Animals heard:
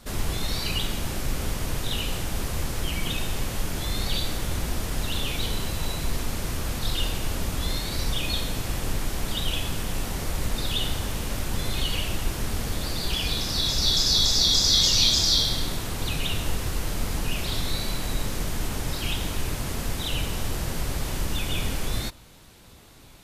Black-throated Green Warbler, Hermit Thrush, Ovenbird, Red-eyed Vireo